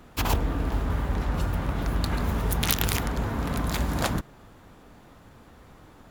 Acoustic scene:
residential area